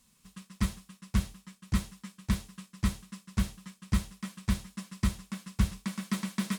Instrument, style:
drum kit, rock